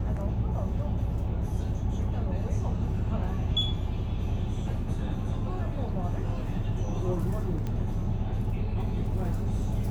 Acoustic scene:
bus